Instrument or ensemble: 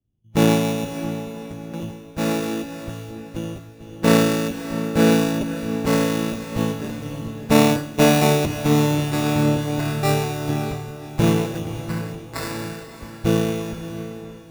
acoustic guitar